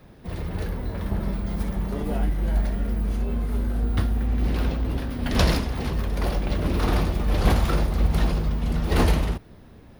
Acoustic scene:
bus